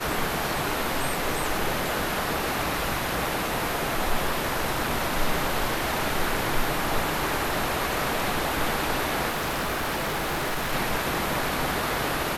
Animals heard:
unidentified bird